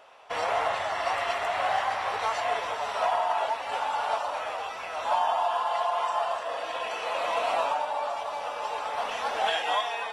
16.09.2010: about 21.00. the sound of political-religious gathering in front of Polish parliament in Warszawa recorded via internet during on-line live transmission.